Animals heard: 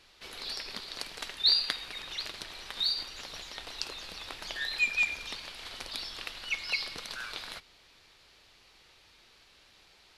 Iiwi